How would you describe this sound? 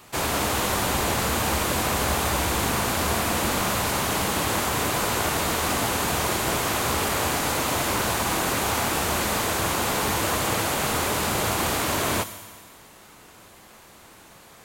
Little dam
Water streams on a dam beetween two ponds.
dam, water, stream